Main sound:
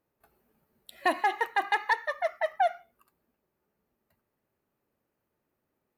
laughter